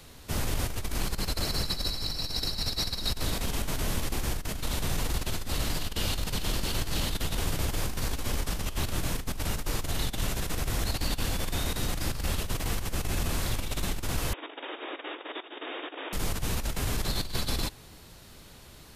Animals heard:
Eastern Wood pewee, Ovenbird, Pine Warbler, Red-eyed Vireo